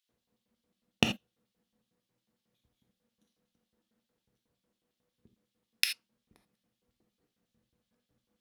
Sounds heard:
tap